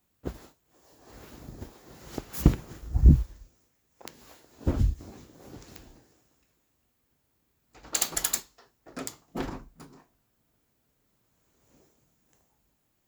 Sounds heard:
window open close